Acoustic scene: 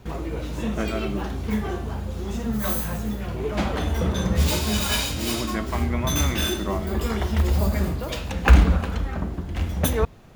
restaurant